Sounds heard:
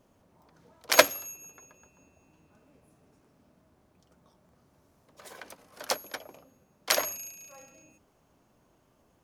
mechanisms